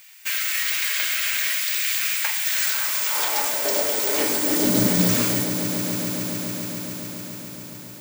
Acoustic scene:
kitchen